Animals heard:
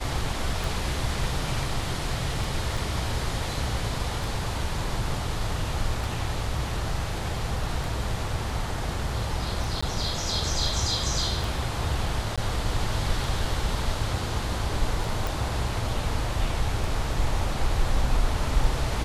Ovenbird